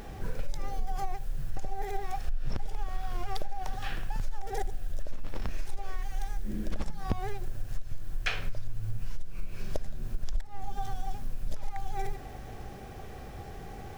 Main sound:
mosquito